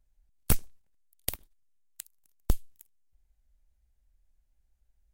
breaking branch02
branch, break, breaking, tree, twig, wood